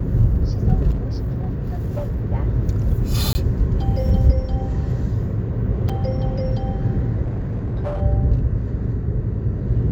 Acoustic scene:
car